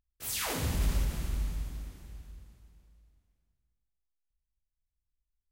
Same as LaserRocket, with more bass. Created with Adobe Audition. See LaserRocket for more info
alien, explosion, future, synthetic